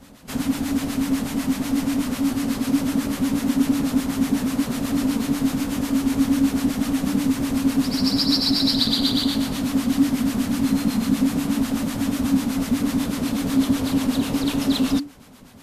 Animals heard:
Black-throated Green Warbler, Ovenbird, Pine Warbler